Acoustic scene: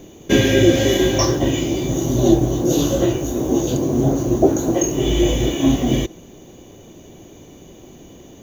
subway